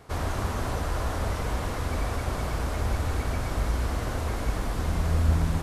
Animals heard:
Great Crested Flycatcher